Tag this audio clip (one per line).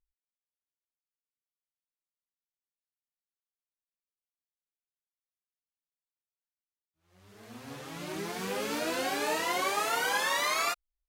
up
approach
high
rising
rise
through
sweep
higher
rize